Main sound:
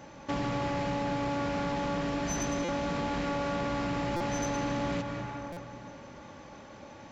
fan